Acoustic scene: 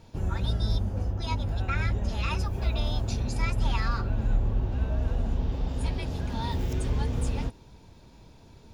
car